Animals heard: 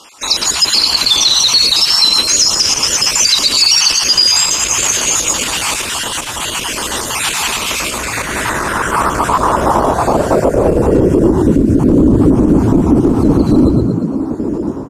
Black-throated Green Warbler, Hermit Thrush, Red-breasted Nuthatch, Winter Wren, Yellow-rumped Warbler